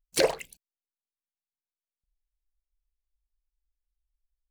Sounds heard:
splash and splatter, liquid